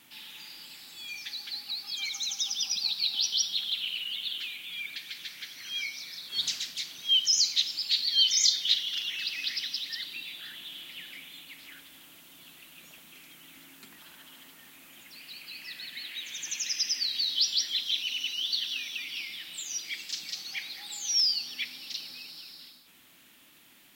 Linnunlaulu, lintuja metsässä / Birdsong in the evening in May, birds singing in the forest, sometimes a distant owl
Lintuja metsässä illalla toukokuussa, eri lajeja, välillä pöllö kauempana.
Paikka/Place: Suomi / Finland / Kitee, Kesälahti
Aika/Date: 16.05.2002
Yle, Linnut, Forest, Soundfx, Linnunlaulu, Finland, Suomi, Birdsong, Yleisradio, Luonto, Finnish-Broadcasting-Company, Nature, Field-Recording, Birds, Tehosteet